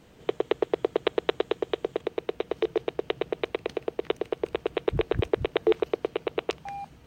BEEPS AND DIAL TONEVoice 016
Stutter and dial-tone blips.
dial, dtmf, stutter, voltage, tone